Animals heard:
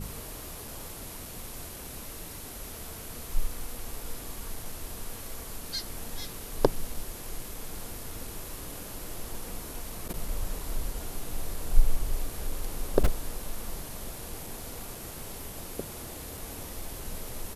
Hawaii Amakihi